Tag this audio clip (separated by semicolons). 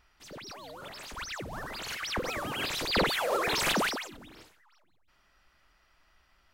info; sci-fi; analog; digital; space; film; effect; soundtrack; retro; future; scoring; tlc; vintage; funny; cartoon; oldschool; radio; communication; synthesizer; fx; computing; soundesign; signal; movie; lab; synth-noise; commnication; spaceship; synth; soundeffect